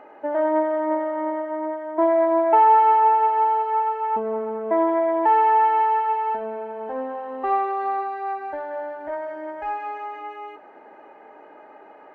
Morphagene reel. Piano loop no splices
mgreel, morphagene, loop, piano